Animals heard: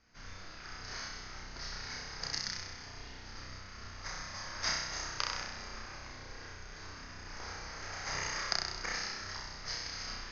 Common Loon